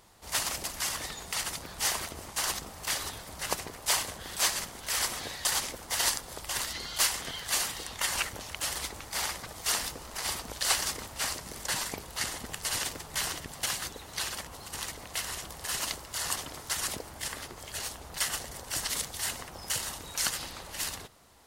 Footsteps, Dry Leaves, F
Raw audio of footsteps through dry crunching leaves down a footpath.
An example of how you might credit is by putting this in the description/credits:
crisp, crunch, dry, footstep, footsteps, leaf, leaves